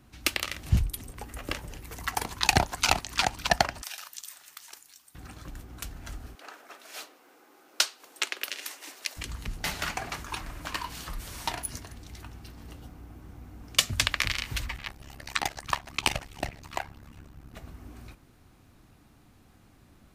crunch - treat dropped and dog munches
The dog makes a distinct crunching, munching noise when eating his treats.
crunch, munch, eating, chewing, dog, chomp